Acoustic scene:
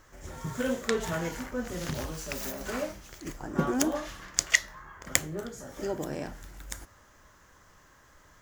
crowded indoor